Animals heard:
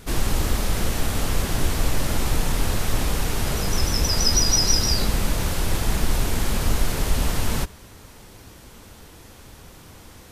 Yellow-rumped Warbler